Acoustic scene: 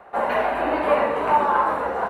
cafe